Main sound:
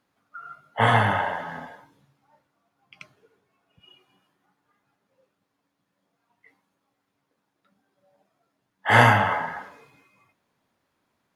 sigh